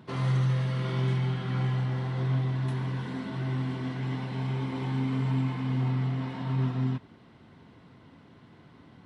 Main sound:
lawn mower